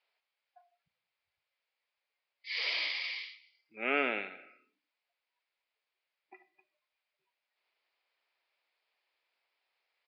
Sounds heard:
respiratory sounds